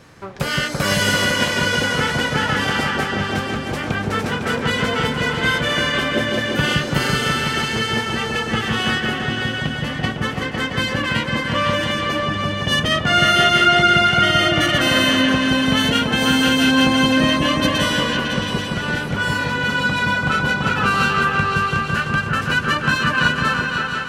Brass band plays mixture of Russian hit songs at the riverfront of Astana, Jul 16, XY mics
Brass band plays mixture of Russian hit songs at the riverfront of Astana, Jul 16, Roland R-26's XY mics
brass-band, street-music, music, street-musician, band, brass, Astana, Kazakhstan, street, musicians, Russian, people